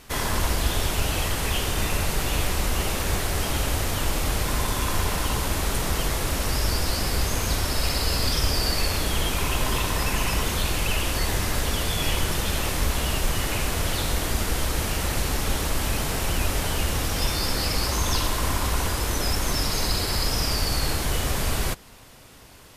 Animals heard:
Black-headed Grosbeak, Hermit Warbler, Orange-crowned Warbler